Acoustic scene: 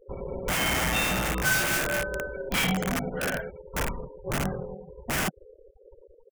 elevator